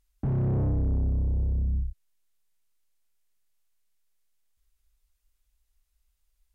made with vital synth
bass, kick, beat, hard, drum